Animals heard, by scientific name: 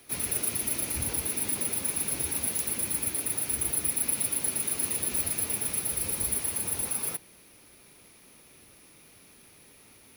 Tettigonia viridissima